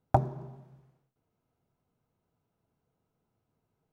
Recordings of different percussive sounds from abandoned small wave power plant. Tascam DR-100.
field-recording, hit, industrial, percussion, plastic